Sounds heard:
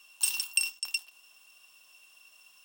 coin (dropping), glass, domestic sounds and home sounds